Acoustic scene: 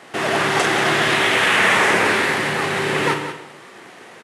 street